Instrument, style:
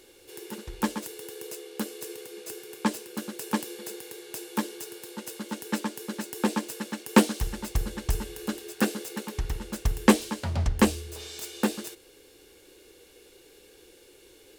drum kit, jazz